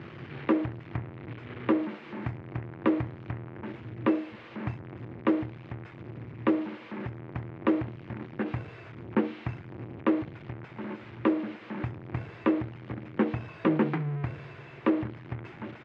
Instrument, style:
drum kit, funk